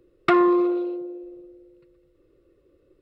Tones from a small electric kalimba (thumb-piano) played with healthy distortion through a miniature amplifier.
amp, kalimba, bloop, mbira, thumb-piano, piezo, tines, blip, bleep